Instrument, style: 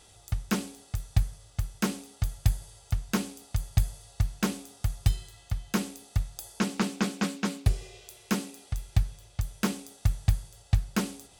drum kit, rock